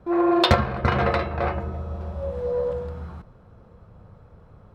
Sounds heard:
squeak, thump and thud